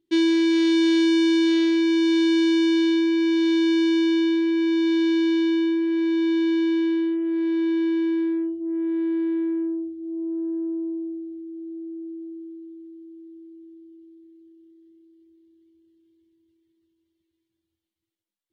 Dist sng E 6th str 5th frt Hrm
E (6th) string, 5th fret harmonic.